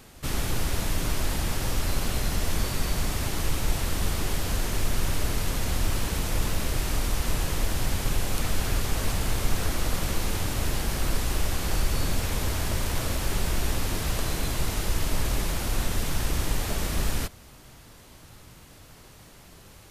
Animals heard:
Black-throated Green Warbler